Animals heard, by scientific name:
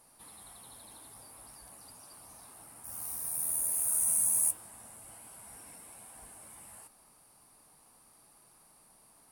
Okanagana rimosa